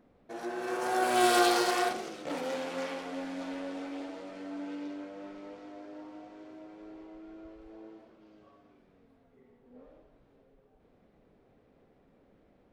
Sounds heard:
accelerating and revving and vroom, engine